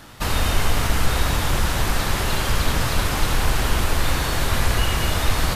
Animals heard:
Ovenbird, Winter Wren